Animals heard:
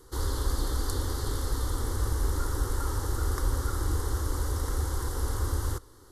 American Crow, Ovenbird